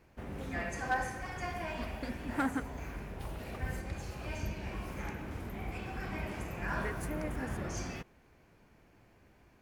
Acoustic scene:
subway station